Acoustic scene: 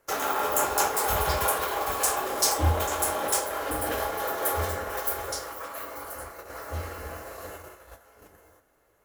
restroom